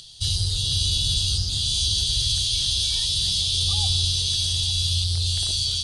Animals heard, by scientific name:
Psaltoda plaga